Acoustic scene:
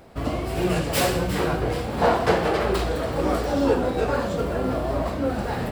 crowded indoor